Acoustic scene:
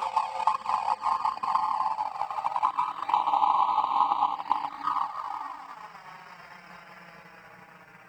elevator